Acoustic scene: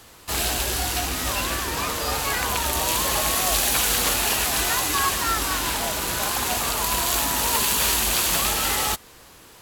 park